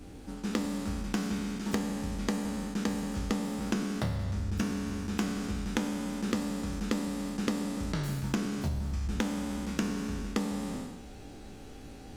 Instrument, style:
drum kit, neworleans